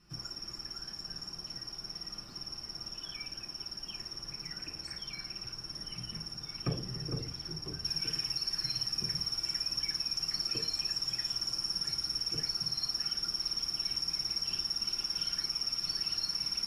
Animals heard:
Klaas's Cuckoo, Red-backed Scrub-Robin